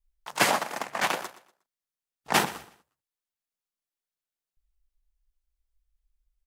Footstep Snow4
Icy snow in Sweden.
Recorded with Sennheiser MKH 416.